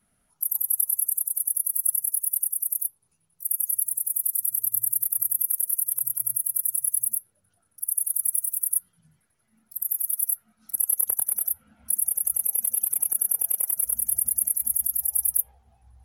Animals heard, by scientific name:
Tettigonia viridissima